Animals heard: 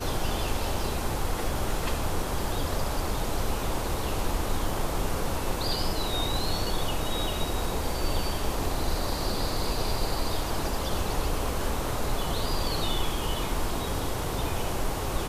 Chestnut-sided Warbler, Eastern Wood pewee, Pine Warbler, Veery, White-throated Sparrow